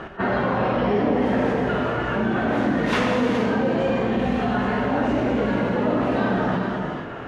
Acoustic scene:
crowded indoor